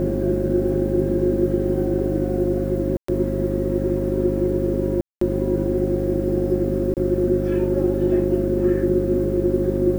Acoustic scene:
subway